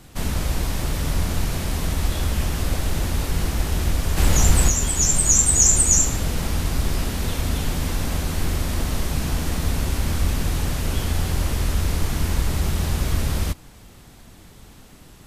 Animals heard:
Black-and-white Warbler, Blue-headed Vireo